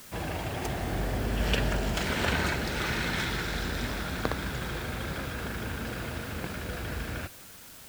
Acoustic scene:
residential area